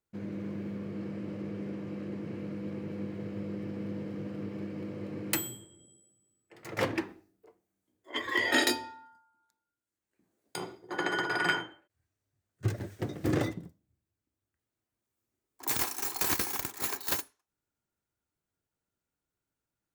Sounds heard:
cutlery dishes, microwave, wardrobe drawer open close